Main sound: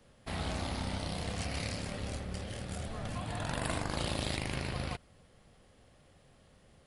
lawn mower